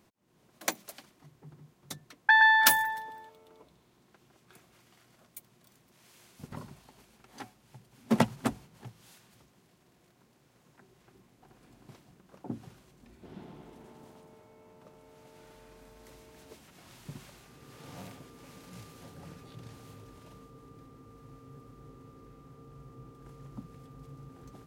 MITSUBISHI IMIEV electric car START with key
electric car START